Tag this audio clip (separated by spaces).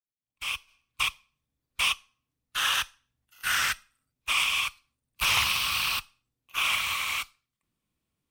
aero air burst spray spraycan